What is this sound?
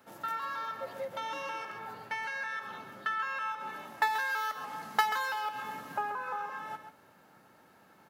Barcelona near the harbour and the Ramblas. Ambulance came from far and drove by. Crowded and city sounds. field recording with Iphone and FiRe app.
street, recording, ambulance, barcelona, pedestrians, passing, by, field